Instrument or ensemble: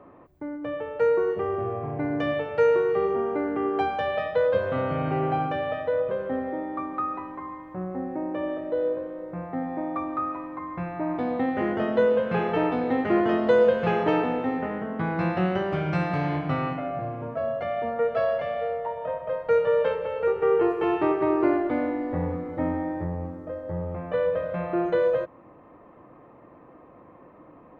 solo piano